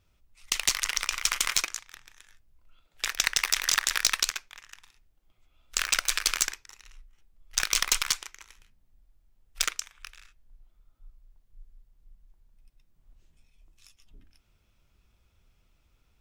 shaking a can of paint in spray, uncovering a cap, spraying.
Recorded with TLM103.
Hope it'll be usefull
aerosol, farba, graffiti, paint, spray, spraycan, spreyu, w